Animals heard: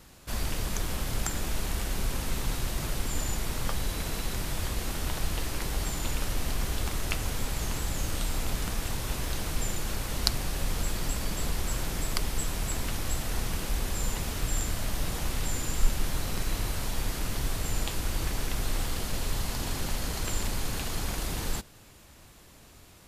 Black-and-white Warbler, Brown Creeper, Red Squirrel